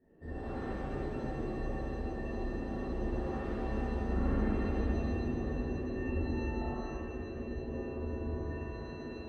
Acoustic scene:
elevator